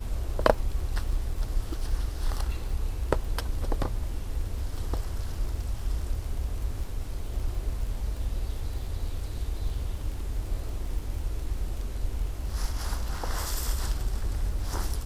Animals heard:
Ovenbird